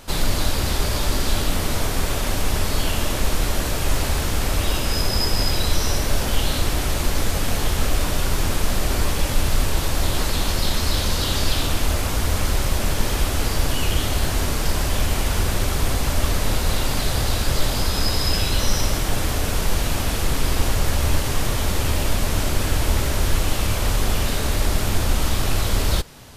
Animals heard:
Black-throated Green Warbler, Ovenbird